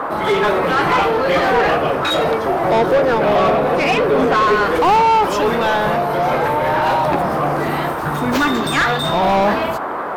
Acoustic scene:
crowded indoor